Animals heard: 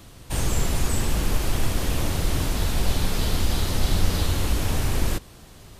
Blackburnian Warbler, Ovenbird